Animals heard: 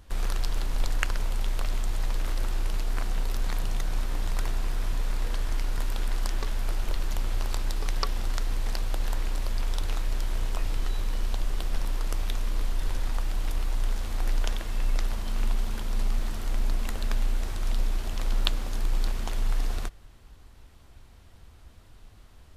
Hermit Thrush